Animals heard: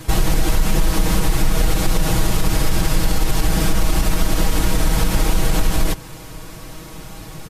Black-throated Green Warbler